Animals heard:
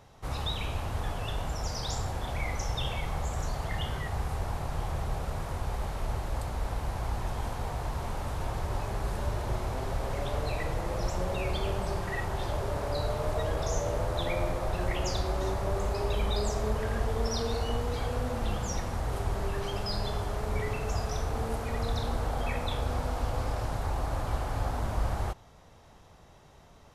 Gray Catbird